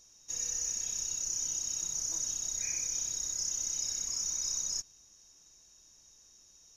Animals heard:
Amazonian Trogon, Black-faced Antthrush, Gray-fronted Dove, Plumbeous Antbird, unidentified bird